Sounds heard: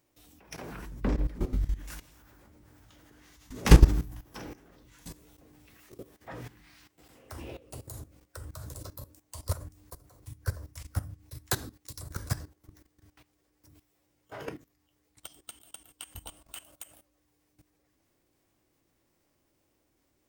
keyboard typing, window open close